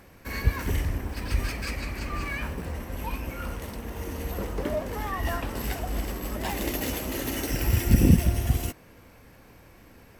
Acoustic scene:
park